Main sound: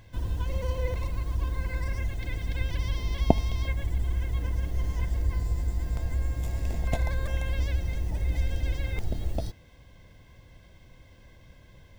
mosquito